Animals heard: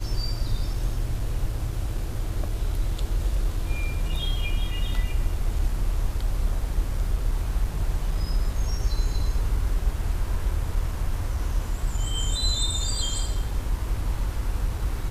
Black-and-white Warbler, Hermit Thrush